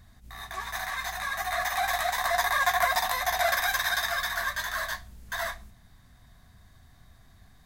Toy phone makes squawking sound as it rolls along, recorded rolling past stationary mics, from left to right. Consistent speed, erratic towards the end.